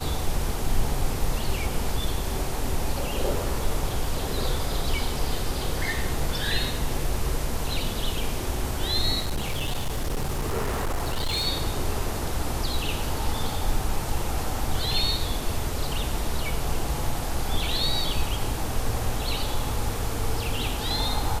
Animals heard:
Hermit Thrush, Ovenbird, Pileated Woodpecker, Red-eyed Vireo